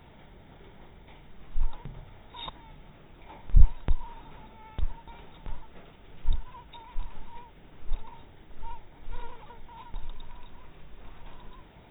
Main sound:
mosquito